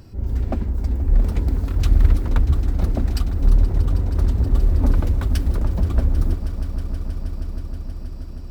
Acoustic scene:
car